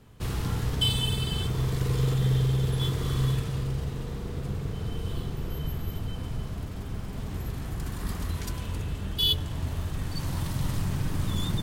I've recorded this Street Ambience with a Zoom H1 Audiorecorder, edited in Adobe Audition. The recording contains the ambience of a very busy street in Chennai, Tamil Nadu, India. You'll hear many mopeds, trucks, cars, tuktuks and of course people passing by.